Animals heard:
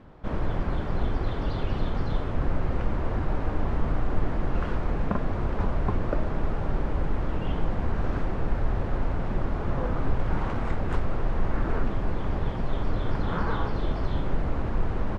Ovenbird